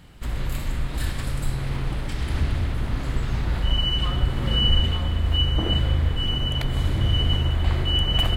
Marble Arch - Girl riding a horse
london, city, station, field-recording, underground, london-underground, metro, tube, binaural, train